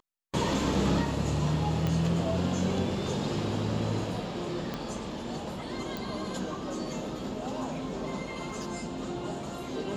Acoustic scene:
street